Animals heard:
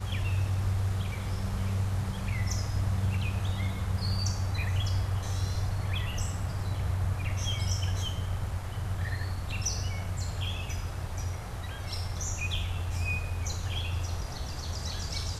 Gray Catbird, Ovenbird